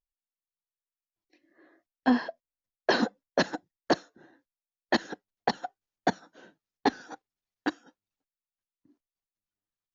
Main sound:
cough